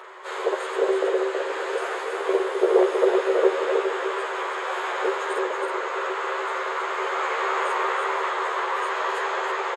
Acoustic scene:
street